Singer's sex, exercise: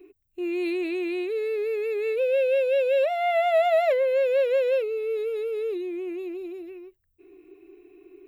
female, arpeggios